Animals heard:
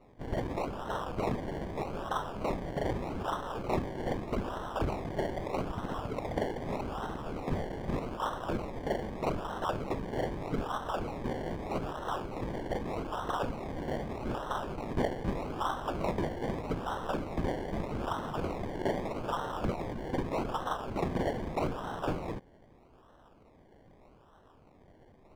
Black-faced Antthrush, Plumbeous Antbird